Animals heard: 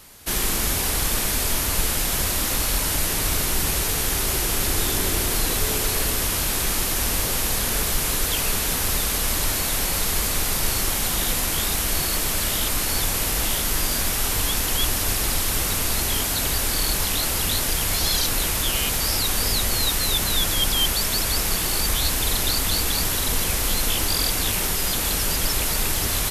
Eurasian Skylark, Hawaii Amakihi